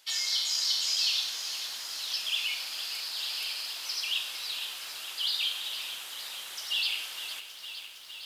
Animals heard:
Black-throated Blue Warbler, Eastern Wood pewee, Ovenbird, Pine Warbler, Red-eyed Vireo, Wood Thrush